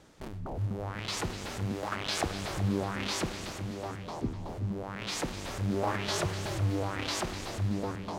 some industrial sounding loops created in samplitude, messing around with the filter cut-off to get some nice effects. Fours bars in length recorded at 120bpm
noise, loop, artificial, harsh, 120bpm, filter, industrial